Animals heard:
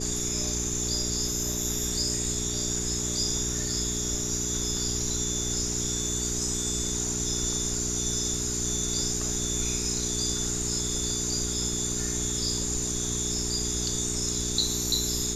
Ferruginous Pygmy-Owl, Tawny-bellied Screech-Owl